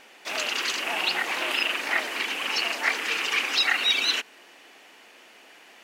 20110320 spring.marsh.atmosphere.02
close marsh ambiance with frog and varied bird calls (Little Grebe, Swallow, Coot, Crested Lark and more. Recorded at the Donana marshes, S Spain. Shure WL183, Fel BMA2 preamp, PCM M10 recorder